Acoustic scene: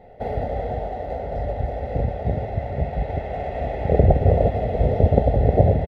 street